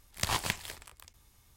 Some gruesome squelches, heavy impacts and random bits of foley that have been lying around.
blood, death, foley, gore, mayhem, splat, squelch